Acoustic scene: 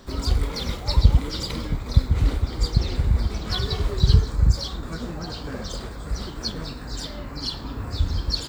park